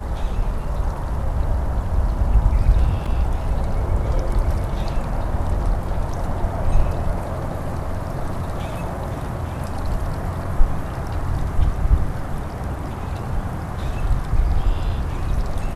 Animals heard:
Common Grackle, Killdeer, Red-winged Blackbird, White-breasted Nuthatch